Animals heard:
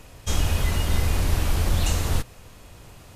Eastern Chipmunk, Hermit Thrush, Red-eyed Vireo